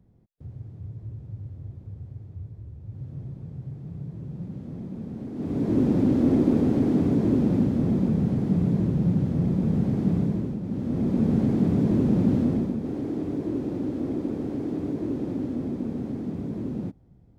wind synth high altitude drone bird flying
drone, synth, wind, altitude, high, flying, bird